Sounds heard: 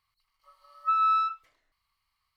wind instrument and woodwind instrument, musical instrument, music